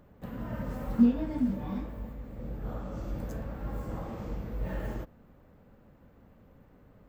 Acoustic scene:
elevator